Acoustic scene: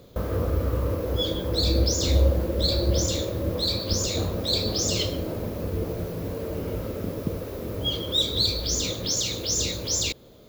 park